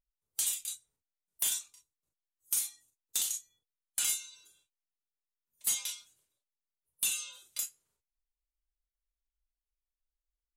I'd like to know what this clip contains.
The sound of swords clashing
Action, Air, Battle, Sword, Weapon